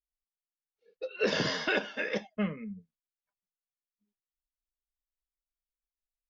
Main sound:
cough